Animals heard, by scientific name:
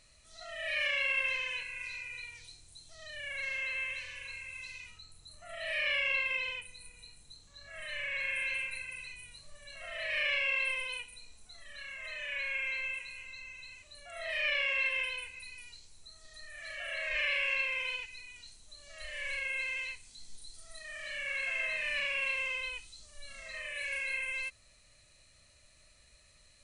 Adenomera diptyx, Physalaemus albonotatus